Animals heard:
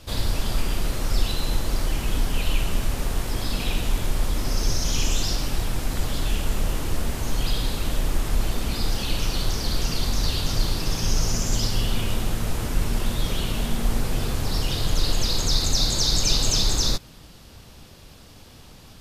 Black-throated Green Warbler, Northern Parula, Ovenbird, Red-eyed Vireo